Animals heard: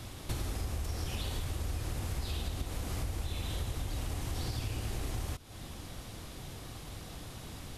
Red-eyed Vireo